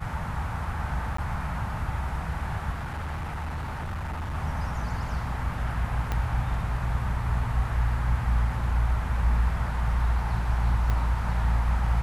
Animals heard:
Chestnut-sided Warbler